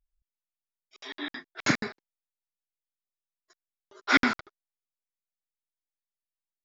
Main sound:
sigh